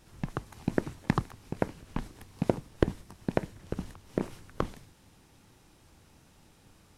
sfx turnschuhe auf parkett 01
Walking on wooden floor with sport shoes
running, steps, walking